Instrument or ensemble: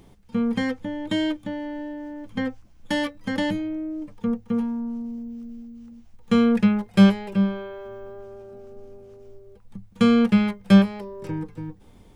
acoustic guitar